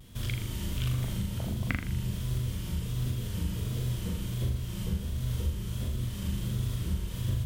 Sharp object flipping through the air